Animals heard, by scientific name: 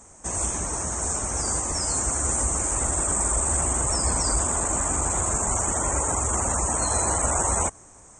Aleeta curvicosta